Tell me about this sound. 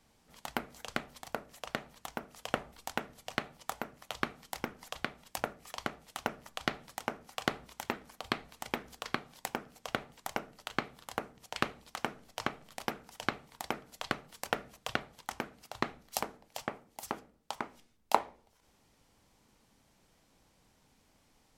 ceramic 09c highheels run
Running on ceramic tiles: high heels. Recorded with a ZOOM H2 in a bathroom of a house, normalized with Audacity.
footstep, footsteps, steps